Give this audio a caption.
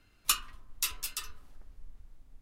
records, oneshot, punch, zoom,